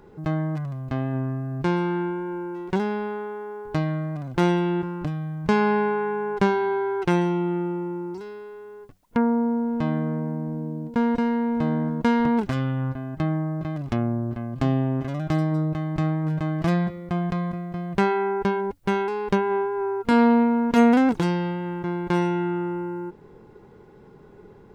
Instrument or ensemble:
acoustic guitar